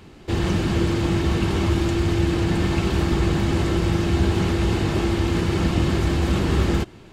A short extract of our dishwasher at work.
Recorded with Zoom H6 recorder and Rode NTG-2 Shotgun Microphone. Cleaned and edited with Reaper.
cleaning, dishwasher, machine, wash, washer, washing, water